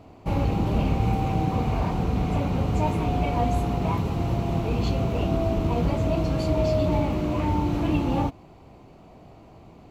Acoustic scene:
subway